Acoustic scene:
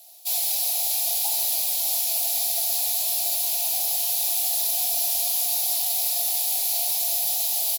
restroom